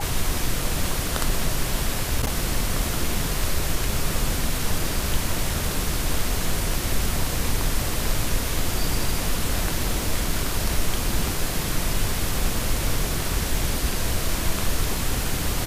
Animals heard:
Black-throated Green Warbler